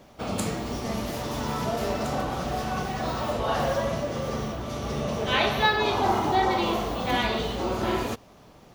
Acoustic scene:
cafe